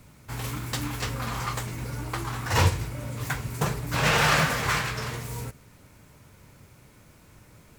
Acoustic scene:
cafe